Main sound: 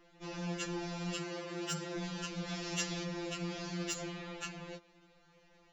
valve